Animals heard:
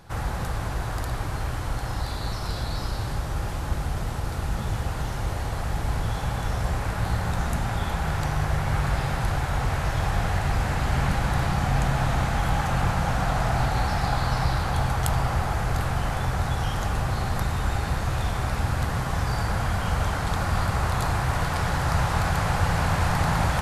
Common Yellowthroat, Song Sparrow